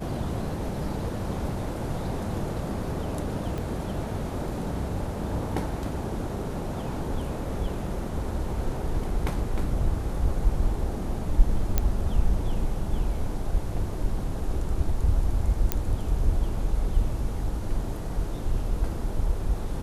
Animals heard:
Northern Cardinal